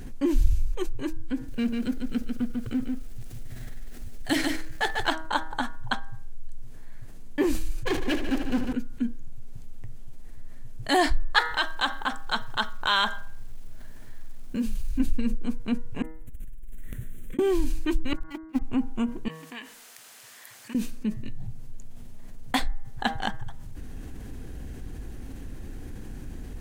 Woman Evil Laughing
girl, creepy, multiple, laughing, evil, maniacal